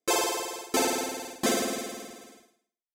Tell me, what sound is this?
Jingle Lose 01
An 8-bit losing jingle sound to be used in old school games. Useful for when running out of time, dying and failing to complete objectives.
8bit, Jingle, SFX, Old-School, Lose, Game, Video-Game, 8-bit, Death, Nostalgic